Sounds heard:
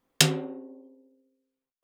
snare drum, drum, percussion, musical instrument, music